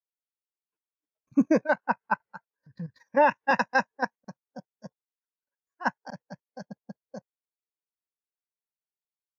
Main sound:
laughter